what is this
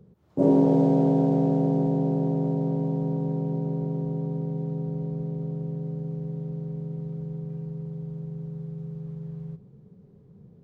carillon low bell
The lowest (largest) carillon bell at Rockefeller Chapel, University of Chicago. The bell weighs over 38,000 pounds and is about 10 feet in diameter. The pitch is C#. Recorded from inside the bell tower. A bit of wind and street sound can be heard during the decay.
bell, bronze, carillon